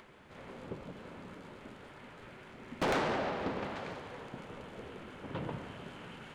outdoors, new years eve at midnight: church bells, fireworks, people